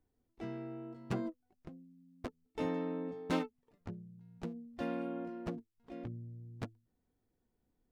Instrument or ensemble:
acoustic guitar